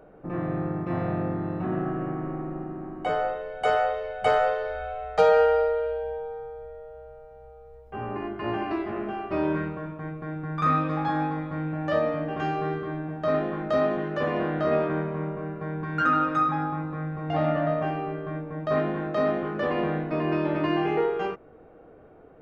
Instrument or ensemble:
solo piano